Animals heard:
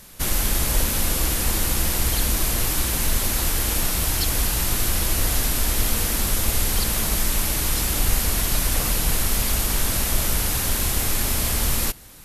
House Finch